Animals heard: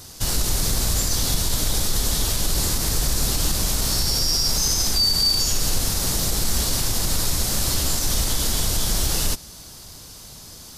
Black-capped Chickadee, Black-throated Green Warbler, Red-eyed Vireo